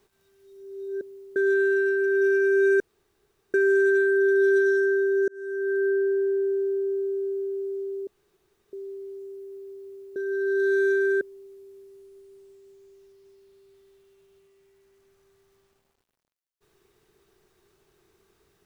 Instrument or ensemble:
vibraphone